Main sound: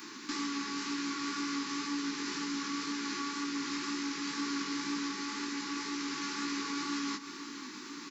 fan